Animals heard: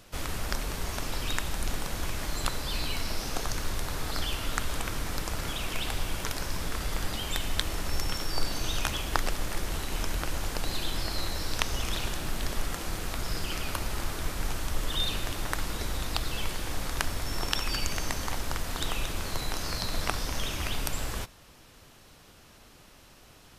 Black-throated Blue Warbler, Black-throated Green Warbler, Red-eyed Vireo